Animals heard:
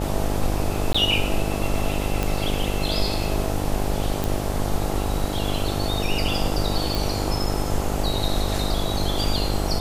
Northern Flicker, Red-eyed Vireo, Winter Wren